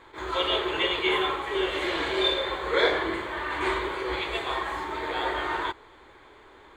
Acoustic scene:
crowded indoor